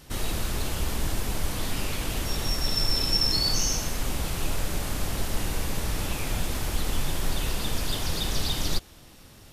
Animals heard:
Black-throated Green Warbler, Ovenbird, Red-eyed Vireo